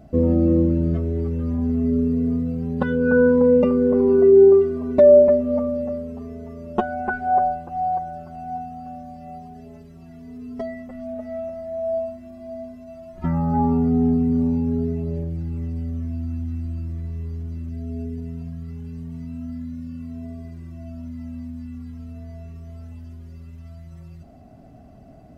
Darck Water
This is improvisation guitar song, whith using delay and Guitar Rig effect "Water" slow and atmosphere music